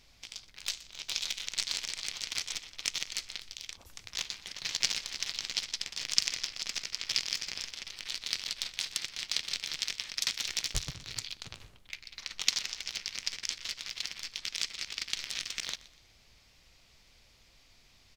Shaking Dice
Shaking a trio of dice.
Recorded with Zoom H2. Edited with Audacity.